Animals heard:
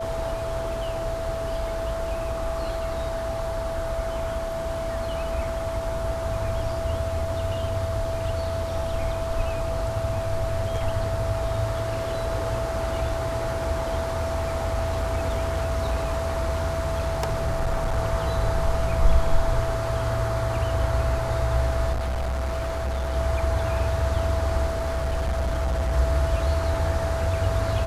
American Robin